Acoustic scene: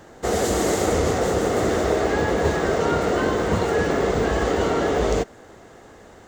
subway